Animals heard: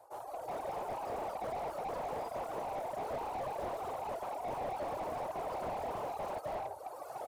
Winter Wren